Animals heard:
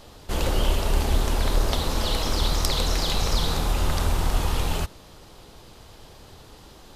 Ovenbird, Scarlet Tanager